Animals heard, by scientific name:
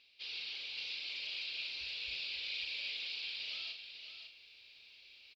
Henicopsaltria eydouxii